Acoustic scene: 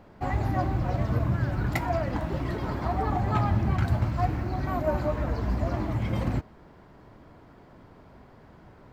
park